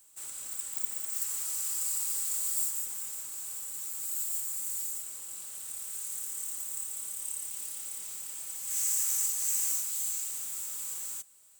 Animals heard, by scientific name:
Metrioptera buyssoni